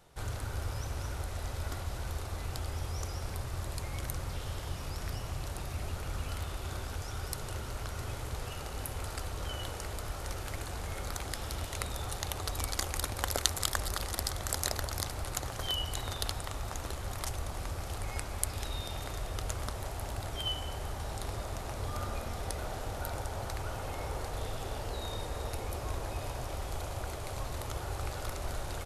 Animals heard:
Canada Goose, Northern Cardinal, Red-winged Blackbird, Solitary Sandpiper